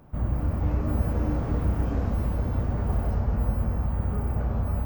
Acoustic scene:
bus